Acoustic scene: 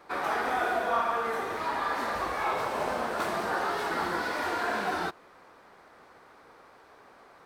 crowded indoor